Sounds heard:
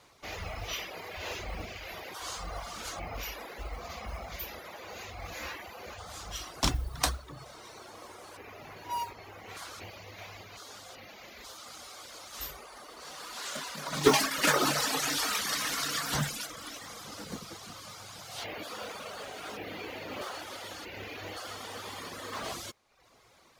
door open close, toilet flushing, vacuum cleaner